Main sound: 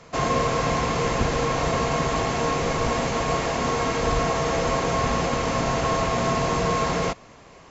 fan